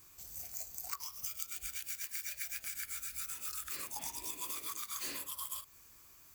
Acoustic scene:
restroom